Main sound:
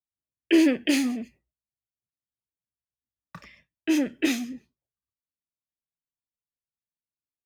throat clearing